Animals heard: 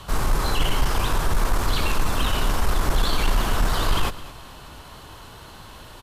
Red-eyed Vireo